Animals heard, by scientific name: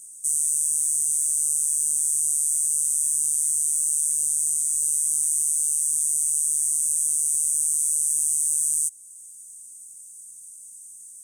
Diceroprocta eugraphica